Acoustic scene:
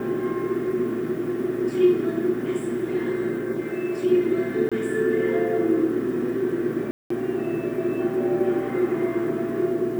subway